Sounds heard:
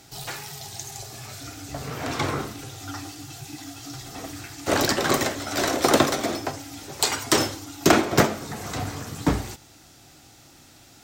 cutlery dishes, running water, wardrobe drawer open close